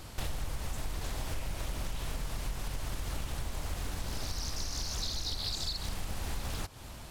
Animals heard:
Black-throated Green Warbler, Hermit Thrush, Red-eyed Vireo, Yellow-rumped Warbler